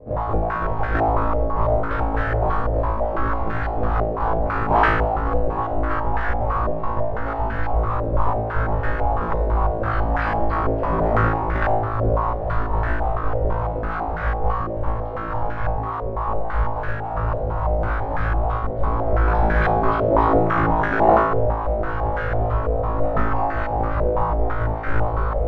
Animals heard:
Black-throated Blue Warbler, Blackburnian Warbler, Eastern Wood pewee, Ovenbird